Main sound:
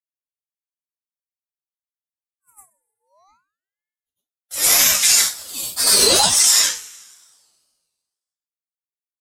cough